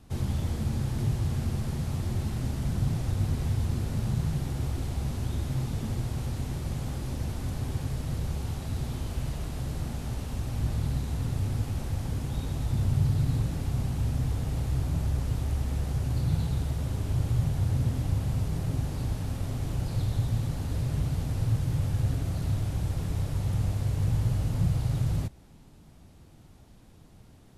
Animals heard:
American Goldfinch